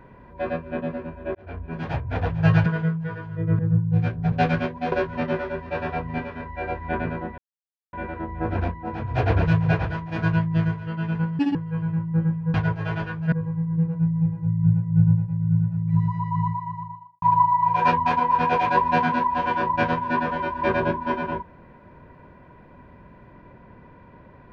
CWD LT Sferi collab
A layer from "Within Alien Ocean Biome" track, recorded by Sferi.
ambience, ambient, atmosphere, cosmos, dark, deep, drone, epic, fx, melancholic, pad, science-fiction, sci-fi, sfx, soundscape, space